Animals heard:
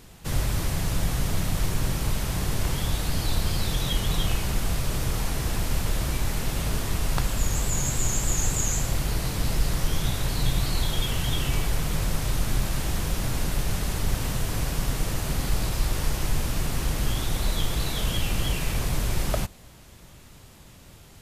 Black-and-white Warbler, Veery